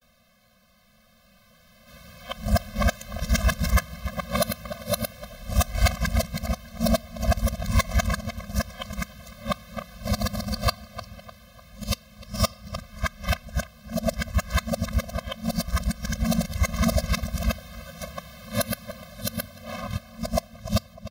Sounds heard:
keyboard typing